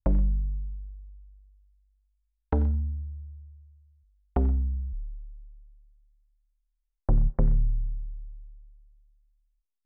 Bass guitar loops and synths